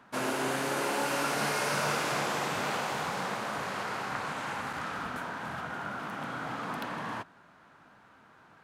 SF Sideshow
San Francisco Sideshow, 16th and Potrero
Sideshow (automobile exhibition) from Wikipedia;
"A sideshow is an informal demonstration of automotive stunts now often held in vacant lots, and public intersections, most often in the East Bay region of the San Francisco Bay Area, United States. Sideshows first appeared in Oakland, California in the 1980s as informal social gatherings of youth. Common activities at sideshows include doughnuts and ghostriding. The latter involves driving a car, opening the door and climbing out, blasting off, sometimes onto the hood, sometimes standing or dancing next to the car while the car continues to roll. Violent incidents, including fights and shootings, sometimes occur at the events."
auto, automobile, burning-rubber, car, car-chase, doughnuts, drag, drive, driving, engine, ghostriding, motor, muscle-car, race, racing, rev, revving, ride, San-Francisco, screech, sideshow, skid, speed, spin, spinning, stunt, tire, tires, trick, vehicle